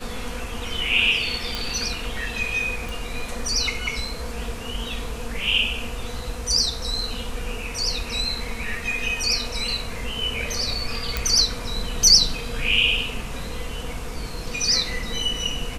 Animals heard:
Hawaii Amakihi, Iiwi, Warbling White-eye